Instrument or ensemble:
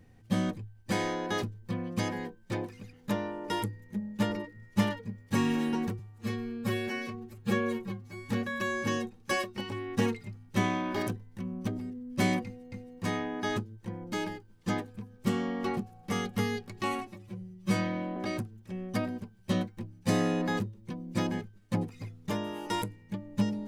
acoustic guitar